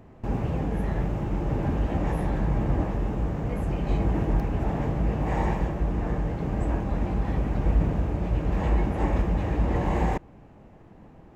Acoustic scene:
subway